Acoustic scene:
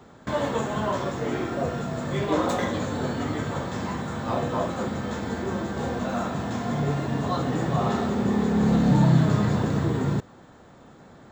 cafe